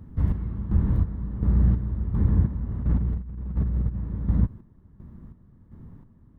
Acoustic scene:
car